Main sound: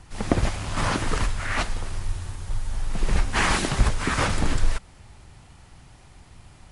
footsteps